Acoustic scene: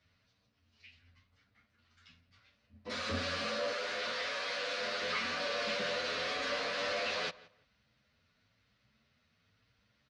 restroom